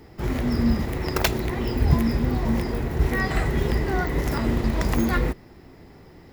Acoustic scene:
residential area